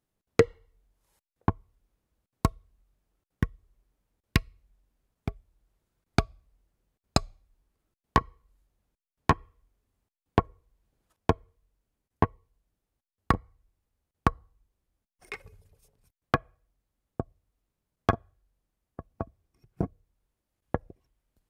golpes en madera
madera, close-up, percussive